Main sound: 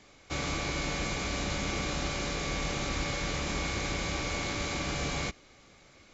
pump